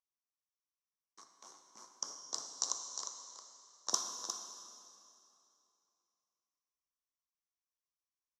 23. Disparo flecha
disparo fleca foley
arms, shoot